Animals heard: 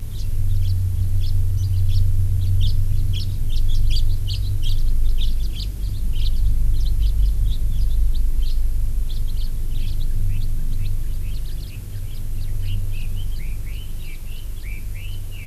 House Finch, Red-billed Leiothrix